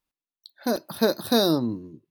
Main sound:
cough